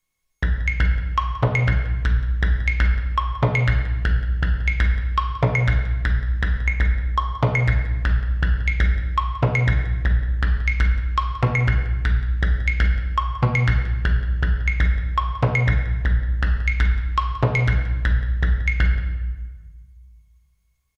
Some recordings using my modular synth (with Mungo W0 in the core)
Analog, Modular, Mongo, Synth, W0